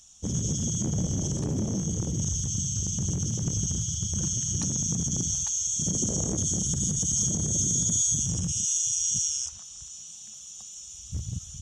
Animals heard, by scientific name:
Cicada barbara